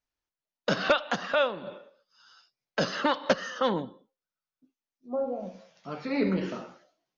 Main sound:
cough